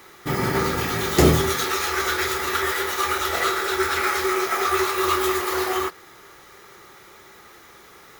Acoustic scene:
restroom